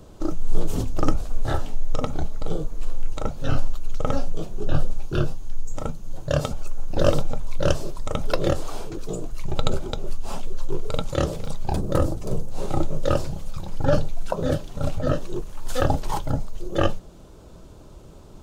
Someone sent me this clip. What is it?
big pigs
pigs recorded on octava
brazil, countryside